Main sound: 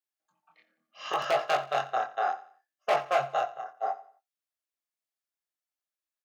laughter